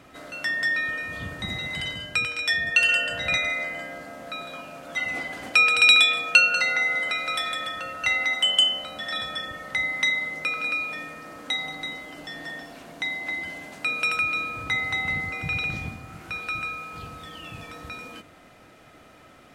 Garden chimes
Early March in South Yorkshire, close to the Moors of the Pennines. You may hear some of the wind noise as well as some of the garden birds in the background.
breeze, chimes, field-recording, rural-garden, sparrows